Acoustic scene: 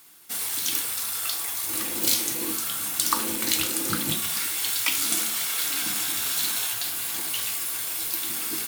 restroom